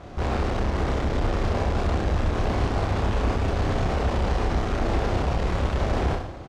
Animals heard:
Canada Goose